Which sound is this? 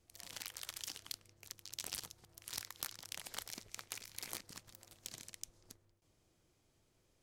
open paper Twix
You are hearing a movement of the paper from Twix chocolate when it is openned.
UPF-CS12, chocolate